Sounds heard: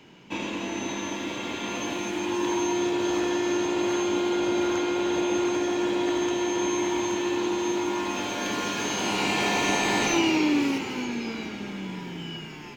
vacuum cleaner